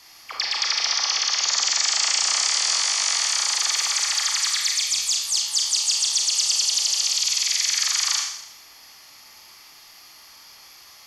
Monotron LFO rate
Sound effects created with Korg's Monotron ribbon synth, for custom dynamics and sound design.
Recorded through a Yamaha MG124cx to an Mbox.
Ableton Live
Ableton Live
korg, Monotron, Sample, sampler, sfx, sound, synth